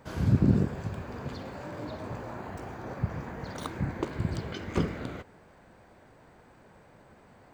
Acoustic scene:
street